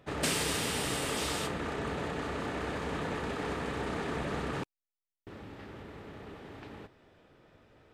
Sounds of a construction site at which an excavator is king.
excavator, steam, vehicle, grapple, engine, bucket, caterpillar, cylinder, heavy-equipment, bulldozer, loader, truck, hydraulic, construction-site, shovel